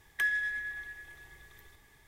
One note from an antique wind-up toy. Recorded with a relatively low-quality mic at a close distance; you can hear the machine of the music box churning and some faint ambient humming.